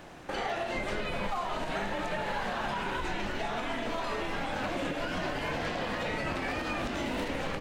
Outside Deck Restaurant
People chatting and eating near The Deck on Irene Farm